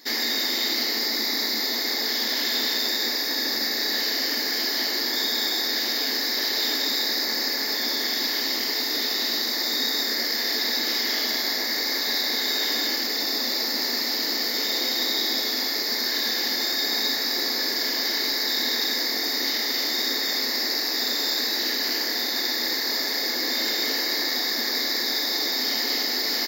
Nighttime ambiance recorded at 2 a.m. in my backyard.